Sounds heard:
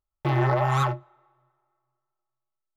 musical instrument, music